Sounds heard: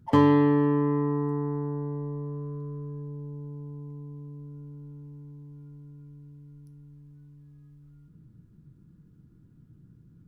guitar, plucked string instrument, musical instrument, music